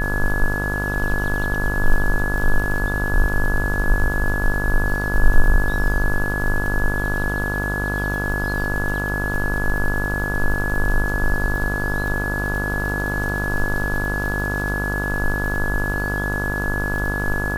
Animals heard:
Hawaii Amakihi